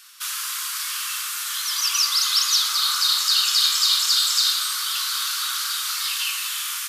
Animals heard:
Blackburnian Warbler, Chestnut-sided Warbler, Ovenbird, Red-eyed Vireo